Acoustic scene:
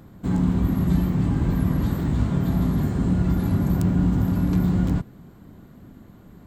bus